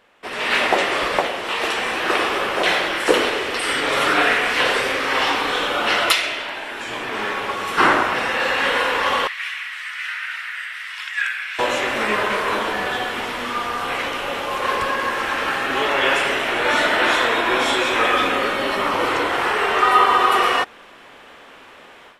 in front of dean's office200910
20.09.2010: about 11.00. I am waiting for Mrs Hania from PhD dean's office. I was trying to set my last doctoral exam. Near of me some guy was talking by his mobile. In the background other guy was whistling the French anthem.
deans-office, echo, faculty-of-history, french-anthem, hall, people, poland, poznan, steps, university, voice, waiting, whistle